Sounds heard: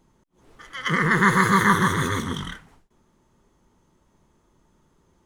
livestock and farm animals and working animals, animal